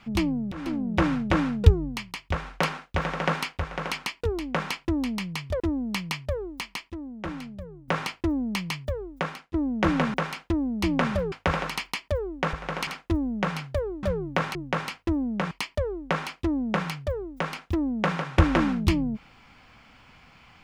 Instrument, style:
drum kit, latin